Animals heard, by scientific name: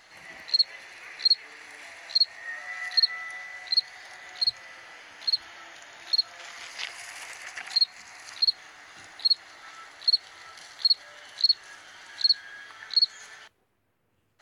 Gryllus veletis